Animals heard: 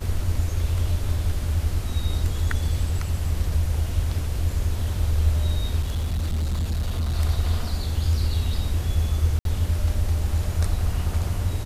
Black-capped Chickadee, Common Yellowthroat, Ovenbird, Red-eyed Vireo